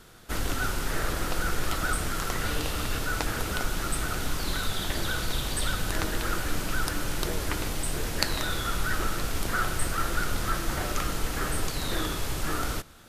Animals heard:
American Crow, Ovenbird, Red-winged Blackbird